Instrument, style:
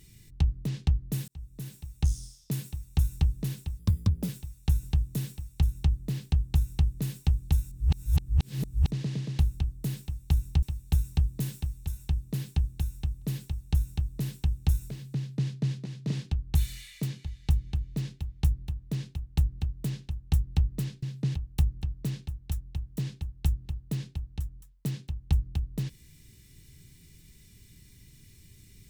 drum kit, rock